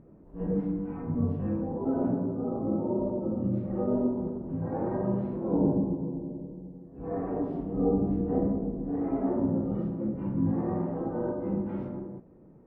sea monster noises
reversed an audio file i had, added a low pass filter, some reverb, pitching-down etc etc. could fit as some kinda lovecraftian monster talking or communicating.
horror, monster, spooky